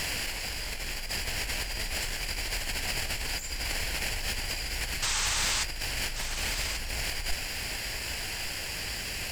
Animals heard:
Rufous-capped Warbler